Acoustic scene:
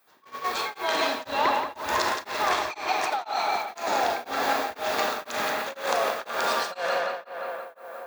park